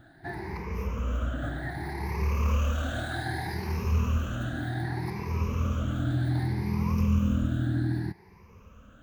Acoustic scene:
street